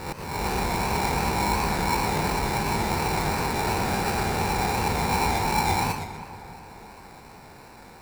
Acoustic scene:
subway